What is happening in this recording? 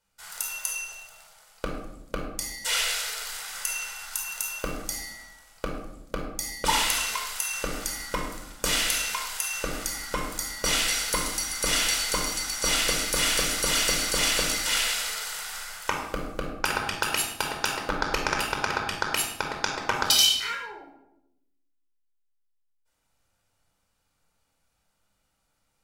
Cabbage Pancake Beat
Percussion from kitchenware while preparing cabbage pancakes. All samples recorded from my kitchen and re-arrange in Mixcraft 8 home studio.